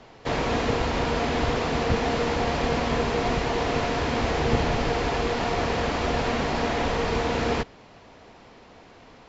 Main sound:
fan